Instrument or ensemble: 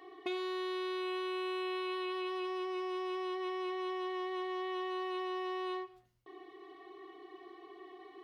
saxello